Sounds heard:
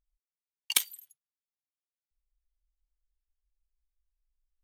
shatter, glass